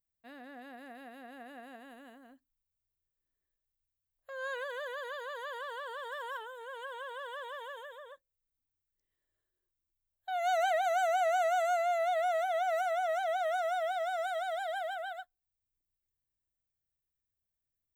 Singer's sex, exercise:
female, long tones